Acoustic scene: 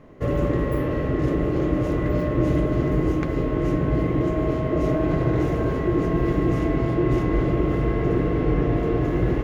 subway